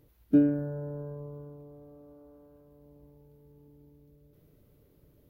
Ukelele being strummed.
music, musician, string, twang, pluck, strum